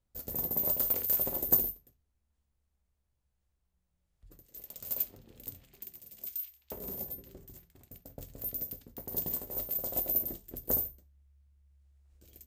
Slow Chain Drops
Me dropping a chain somewhat slowly on a linoleum floor. It starts loud and gets softer. It's also pretty bright, but most of that is around 14k if you want to EQ it out. Recorded with two Kam i2's into a Zoom H4N.